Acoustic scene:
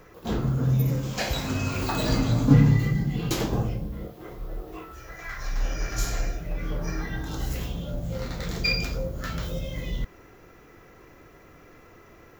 elevator